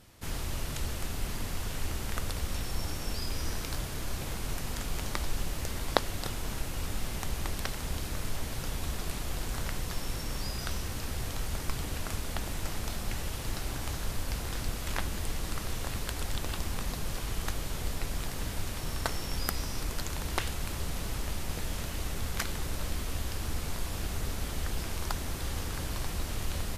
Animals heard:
Black-throated Green Warbler